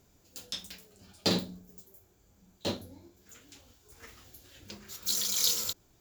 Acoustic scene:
restroom